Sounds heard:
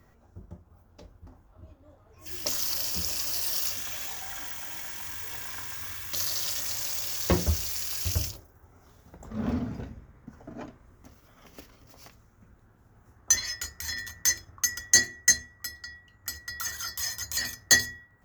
cutlery dishes, running water, wardrobe drawer open close